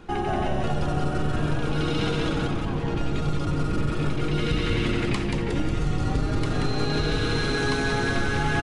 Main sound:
singing